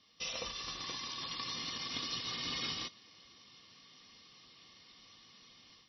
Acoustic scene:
kitchen